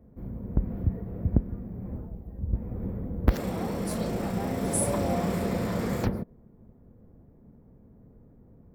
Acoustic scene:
subway